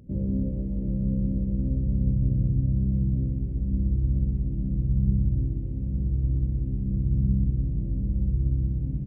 bowed guitar loop
ambient guitar loop made with Omnisphere
guitar, ambient, pad